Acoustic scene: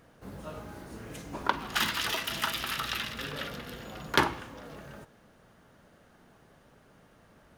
cafe